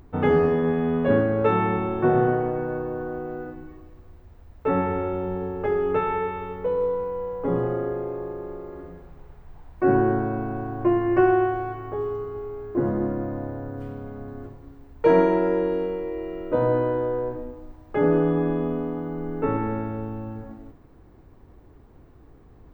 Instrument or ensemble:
solo piano